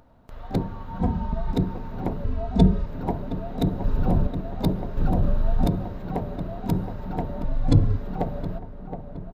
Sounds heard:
car, motor vehicle (road), vehicle